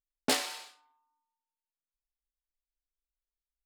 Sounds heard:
snare drum, drum, percussion, musical instrument, music